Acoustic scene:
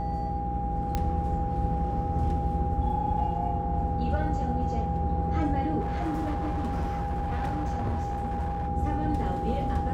bus